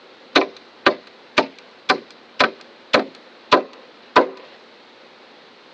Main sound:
hammer